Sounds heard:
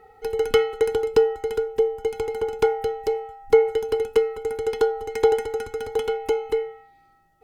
dishes and pots and pans, domestic sounds and home sounds